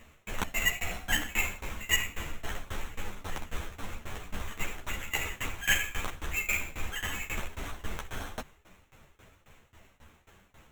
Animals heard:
American Robin, Black-throated Green Warbler, Blackburnian Warbler, Ovenbird, Red-eyed Vireo